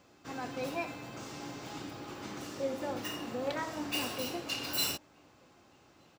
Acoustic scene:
restaurant